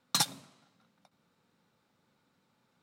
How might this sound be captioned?
21d. stacking cups onto the machine
stacking cappuccino and espresso cups onto an espresso machine